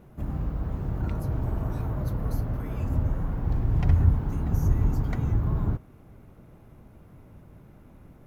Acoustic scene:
car